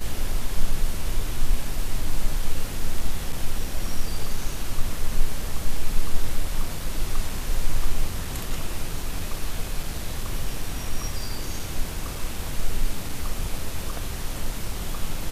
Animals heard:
Black-throated Green Warbler